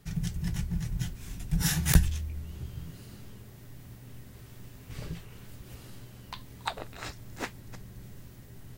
ink writing
Writing on paper with a dip pen. Misc ink bottle sounds and paper shuffling.